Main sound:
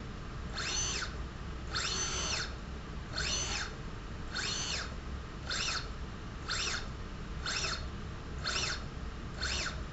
slide rail